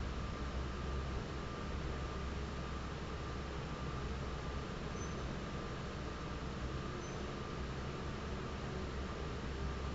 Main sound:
fan